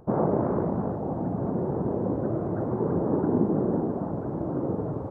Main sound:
wind